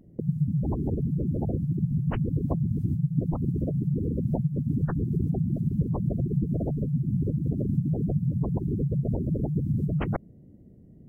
Read the description on the first file on the pack to know the principle of sound generation.
This is the image from this sample:
At this point the left channel's volume was extremely low compared to the right channel. I did boost it up in a sound editor by compressing a coule of times. However, the sound on the left channel is mostly noise... possibly due to the low volume...
I still think there is quite a lot of sound variation from one iteration to the next... but at this point I got tired and decided to stop for the day. More tomorrow.